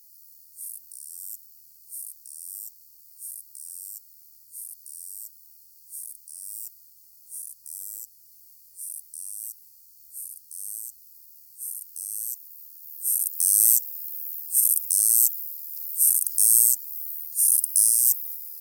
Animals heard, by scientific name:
Uromenus rugosicollis